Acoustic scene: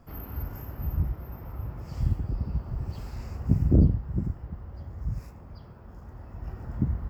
street